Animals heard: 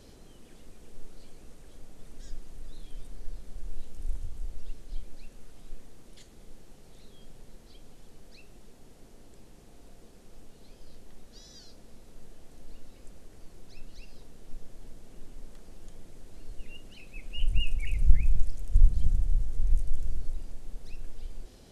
Hawaii Amakihi, Red-billed Leiothrix